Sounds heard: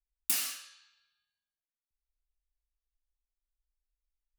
hi-hat, cymbal, percussion, musical instrument, music